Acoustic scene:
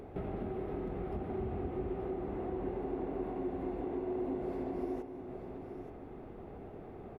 subway